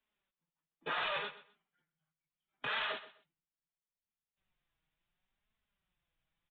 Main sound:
sniff